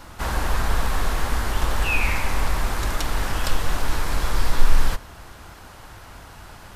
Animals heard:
Red-eyed Vireo, Veery